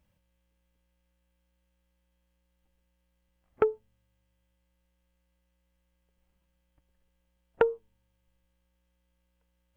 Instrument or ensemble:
electric guitar